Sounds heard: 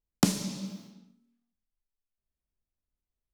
snare drum, drum, percussion, musical instrument, music